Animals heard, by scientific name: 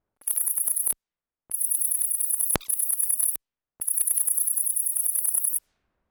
Tettigonia viridissima